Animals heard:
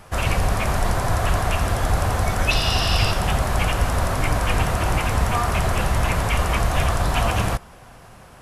Red-winged Blackbird